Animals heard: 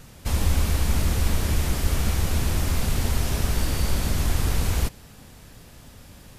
Black-throated Green Warbler